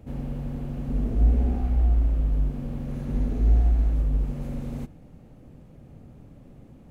Car start 3
I recently contributed a track to a Triple LP set of krautrock cover versions ("Head Music 2", released by Fruits De Mer Records, December 2020). The song I chose to cover was Kraftwerk's "Autobahn".
If you know the track, you'll know that it uses synthesised traffic sounds alongside recordings of the same. On my version, I achieved these in three ways:
2) I got in my car with my Zoom recorder and made my own recordings of the engine starting, stopping, etc
3) I made my own sound effects using virtual synths and effects in Ableton Live 10
This particular sound falls into the second category.
car, car-engine, car-engine-ignition, car-engine-start, cars, driving, engine, engine-ignition, engine-start, ignition, road, start, starting, street, traffic, turning-over, turn-over